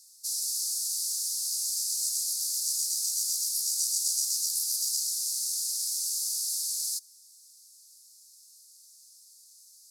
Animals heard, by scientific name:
Stenobothrus fischeri